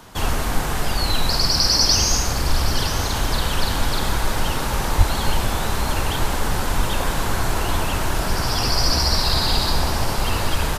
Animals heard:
Black-throated Blue Warbler, Black-throated Green Warbler, Eastern Wood pewee, Ovenbird, Pine Warbler, Red-eyed Vireo